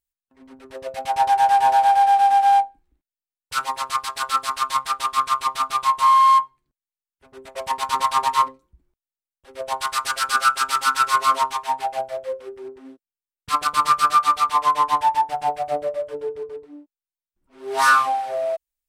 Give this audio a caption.
The Fujara - A MakeNoise Morphagene Reel
The sound of the fujara - a large, sophisticated, Slovakian folk shepherd's overtone fipple flute of unique design - formatted for use with the MakeNoise Morphagene eurorack synthesizer module.
Please link to this page or to the above originals, if you use it for any releases of your own.